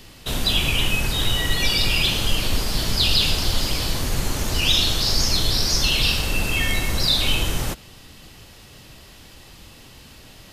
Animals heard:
Common Yellowthroat, Hermit Thrush, Ovenbird, Red-eyed Vireo, Wood Thrush